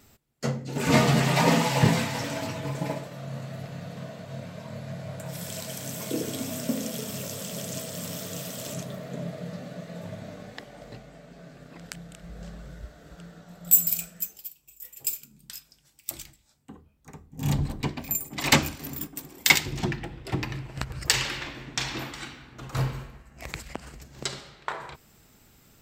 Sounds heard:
door open close, keychain, running water, toilet flushing